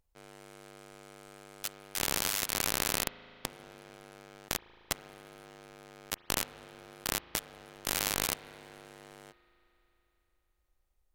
Light Switch
electronic, experimental, sound-enigma, sound-trip